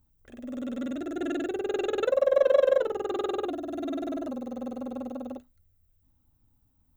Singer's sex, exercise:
female, arpeggios